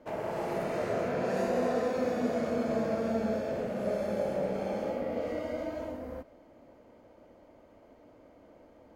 Created this by layering, pitch-editing, and adding reverb + echo to an existing sound I'd recorded.